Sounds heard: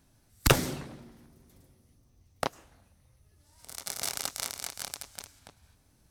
crackle, fireworks, explosion